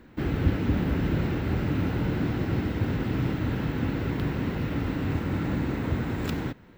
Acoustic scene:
residential area